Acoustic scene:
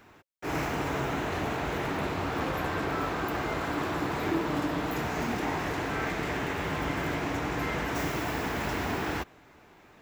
subway station